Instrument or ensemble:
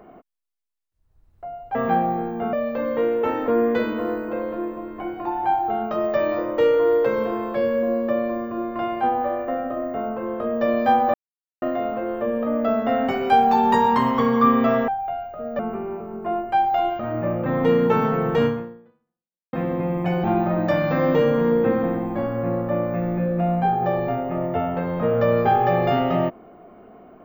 solo piano